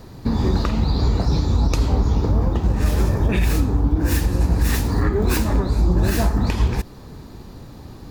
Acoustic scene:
park